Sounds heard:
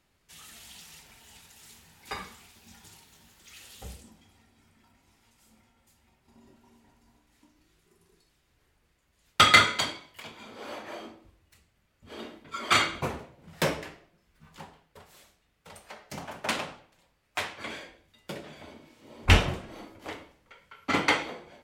cutlery dishes, running water